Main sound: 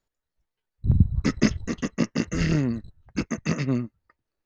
throat clearing